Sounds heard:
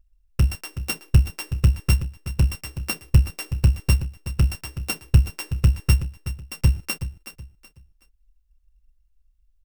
bass drum, drum kit, percussion, musical instrument, music, drum